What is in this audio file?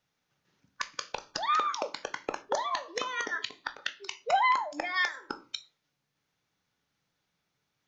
You know that awkward moment when only your Mum is clapping, I believe this perfectly captures it. Me and a friend got together and clapped and cheered into a microphone. When we listened to it back I realized how empty it sounded... And then it hit me! This is the perfect mum clap!
applause, clap, adults, cheer